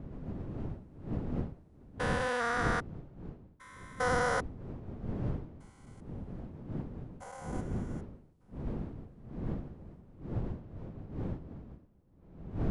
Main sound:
insect buzz